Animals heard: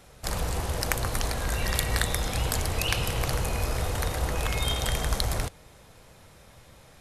Black-capped Chickadee, Blue Jay, Great Crested Flycatcher, Wood Thrush